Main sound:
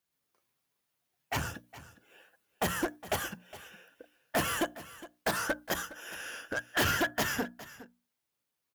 cough